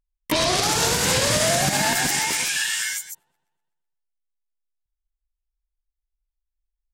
Electronic Sweep Up 1
An old digital camera lens adjusting on power up. Recorded with Tascam DR 05. Processed in Logic Pro 9 using a plate reverb, delay, and automated pitch shifting sweeping upward.